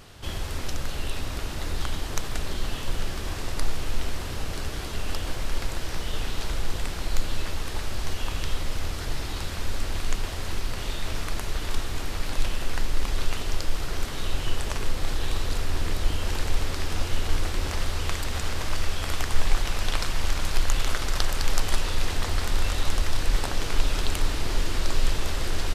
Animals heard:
Red-eyed Vireo